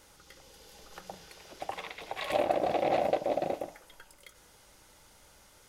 Old Coffee Maker
Old 90's Polish Zelmer coffee maker with filters recorded with Zoom H4n.
coffee-maker, strange, zelmer, polish, h4n, appliance, household, sound, poland, coffee, Hot, home-appliance, water, cup, zoom-h4n, abstract, home, electric, machine